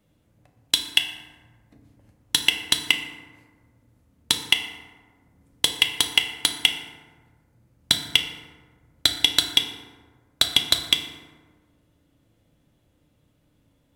Mysound-IDES-FR-cricket1
A small metal object which French soldiers used to signal to one another in WWII.
Paris, cricket, IDES, WWII, France, signal, school